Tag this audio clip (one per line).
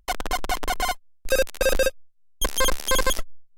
click
noise
modulate
beep
glitch